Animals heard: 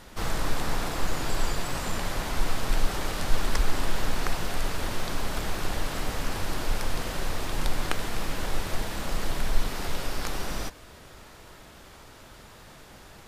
Black-throated Green Warbler, Blackburnian Warbler, Ovenbird